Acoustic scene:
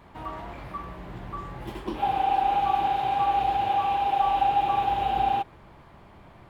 cafe